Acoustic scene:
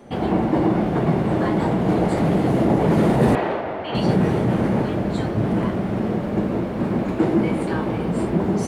subway